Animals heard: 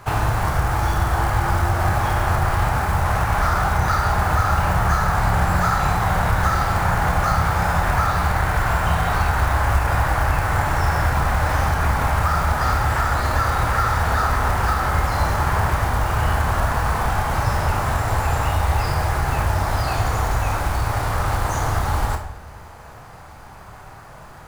American Crow, Gray Catbird